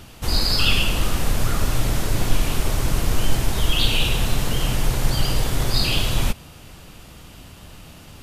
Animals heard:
Eastern Wood pewee, Red-eyed Vireo, Scarlet Tanager